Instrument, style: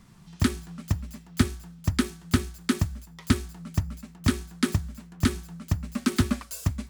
drum kit, rock